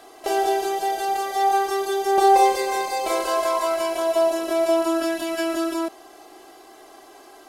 Texas Ranger 004
Electric dulcimer kind of synth part
thin, electronica, high, synth